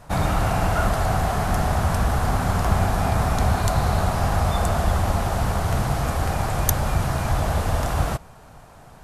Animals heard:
American Crow